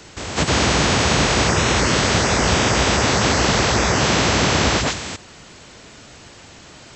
high ride
Randomly generated noise.
generative, sound-design